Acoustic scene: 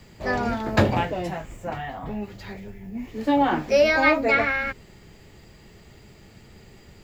elevator